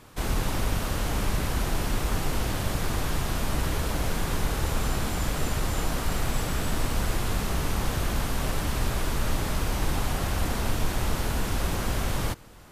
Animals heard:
Golden-crowned Kinglet